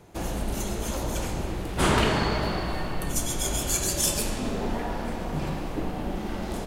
In the Art Space in the Blue Square. People in the background. People cleaning the floor.
20120517